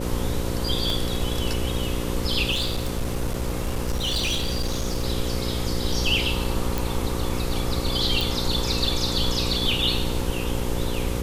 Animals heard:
Black-throated Green Warbler, Ovenbird, Red-eyed Vireo, Scarlet Tanager, Veery